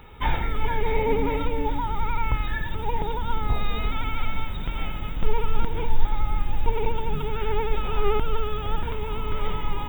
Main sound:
mosquito